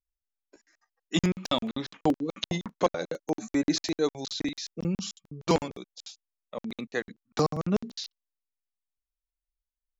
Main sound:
sniff